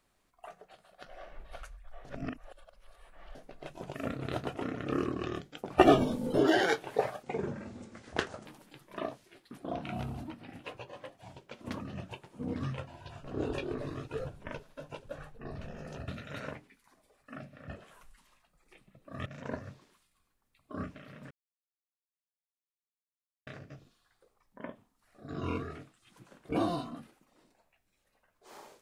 | - Description - |
Group of pigs making noises in their pen, recorded in a rural area.